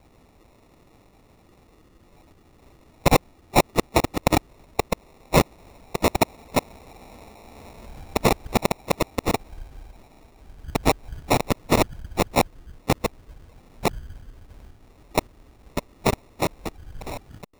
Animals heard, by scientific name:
Magicicada cassini